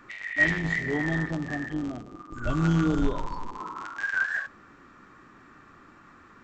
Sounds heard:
speech, human voice